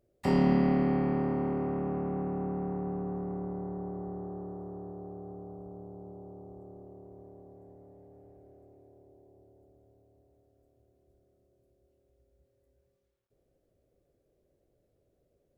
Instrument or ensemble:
harpsichord